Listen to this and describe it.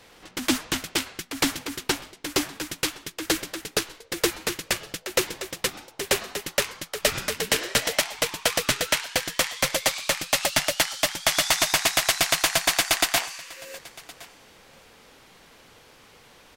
I created these Drum Beat/loops using my Yamaha PSR463 Synthesizer, my ZoomR8 portable Studio, Hydrogen, Electric Drums and Audacity.
128, beat, bpm, buildup, climax, club, Drum, dub, edm, hip, hop, house, hydrogen, jazz, loop, music, rap, rhythm, rock, step, techno, trap